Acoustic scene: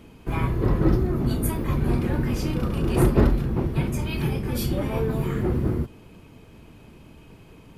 subway